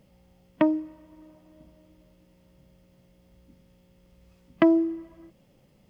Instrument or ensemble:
electric guitar